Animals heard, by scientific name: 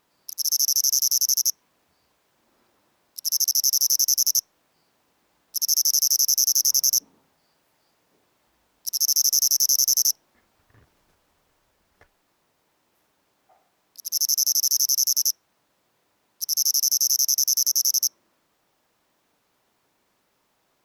Svercus palmetorum